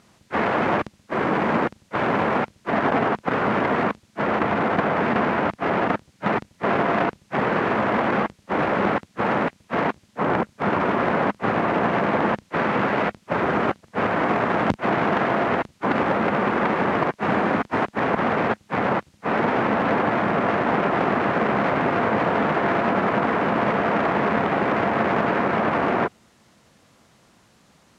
Searching radio stations
This is captured by scanning FM-band with Tecsun PL-380. Recorded to Zoom H1n from headphone output. Normalized with Audacity, no other editing.
FM, hum, scanning